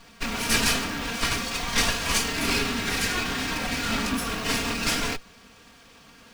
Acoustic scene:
restaurant